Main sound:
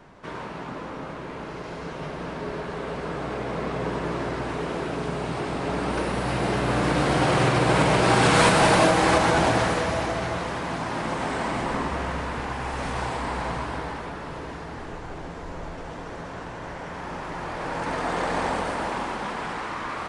car